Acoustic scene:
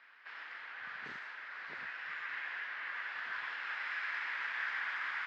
street